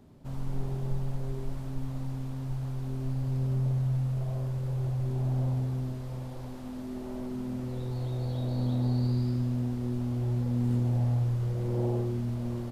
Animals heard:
Black-throated Blue Warbler